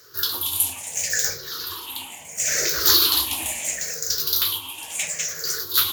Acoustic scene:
restroom